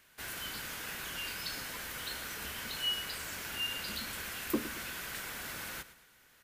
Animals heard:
Chinspot Batis